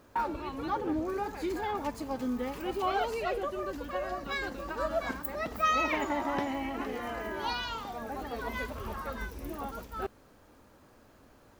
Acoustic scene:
park